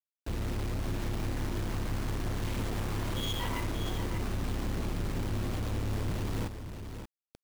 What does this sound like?
Bumpy bus ride from Glasgow city centre to Paisley, Scotland
A bumpy early morning ride from central Glasgow to Paisley (Scotland) on December 4, 2013. Recorded with Zoom H2.
doors, passengers, field-recording, zoom-h2, street, interior, ambience, noise, bus, city, engine, traffic, paisley, people, transportation, modern, glasgow